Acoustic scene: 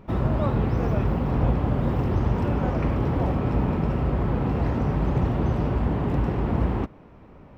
park